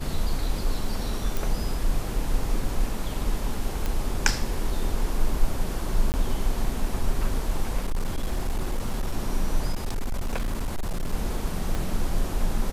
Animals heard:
Black-throated Green Warbler, Ovenbird, Red-eyed Vireo